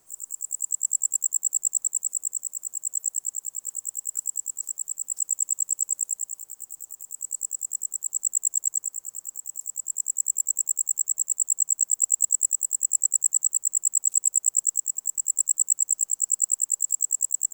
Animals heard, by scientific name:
Gryllodes sigillatus